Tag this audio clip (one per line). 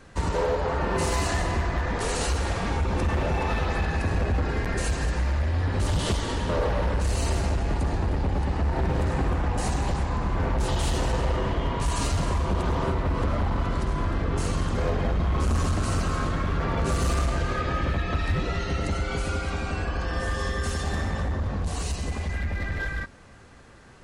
atmosphere
effect
end
experimental
noise
processed